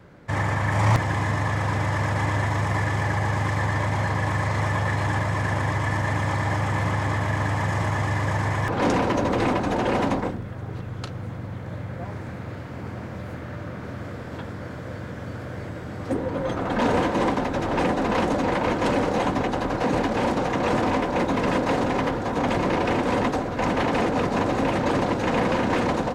silnik czołgu / tank engine
army, difficult, effect, engine, field-recording, fx, machine, ride, sfx, sound, soundeffect, special, tank, terrain, trip